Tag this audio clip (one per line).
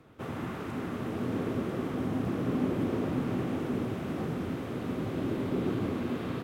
ambiance
ambience
background
blowing
looping
soundscape
turbine
wind
wind-turbine